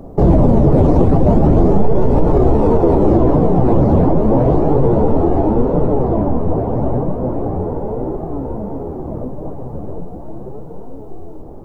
Torpedo launch underwater 2
This launch is a modified version of Torpedo launch underwater, it has some more phaser added to create the sound of the water sounds.
projectile, fire, explosion, torpedo, rocket, launch, missile, blast